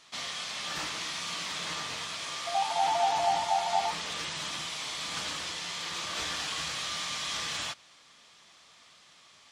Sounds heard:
phone ringing, vacuum cleaner